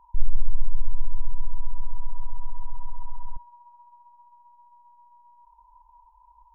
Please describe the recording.
Auditory Hallucination
THE DARK FUTURE
Dark Suspenseful Sci-Fi Sounds
Just send me a link of your work :)
Sound, scifi, ringing